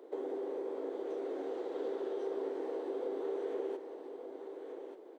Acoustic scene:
bus